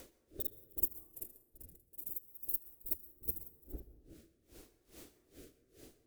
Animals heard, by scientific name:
Sepiana sepium